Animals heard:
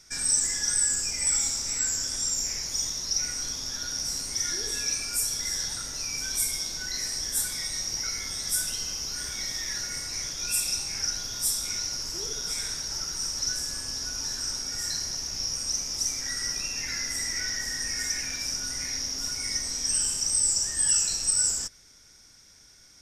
Amazonian Motmot, Black-billed Thrush, Black-faced Antthrush, Cinereous Tinamou, Gray Antbird, Hauxwell's Thrush, Screaming Piha, White-throated Toucan, unidentified bird